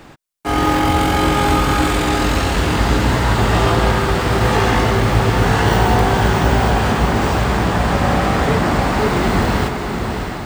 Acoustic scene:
street